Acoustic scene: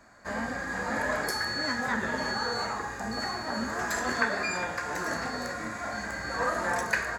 cafe